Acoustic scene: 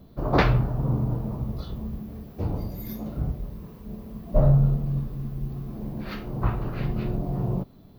elevator